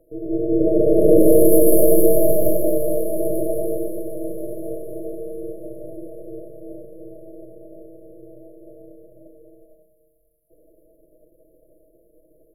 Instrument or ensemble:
suspended cymbal